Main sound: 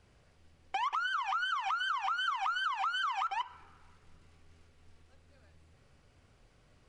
siren